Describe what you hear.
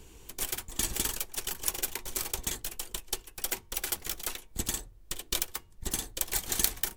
Typing on Typewriter
Recorded in quiet basement, on zoom h6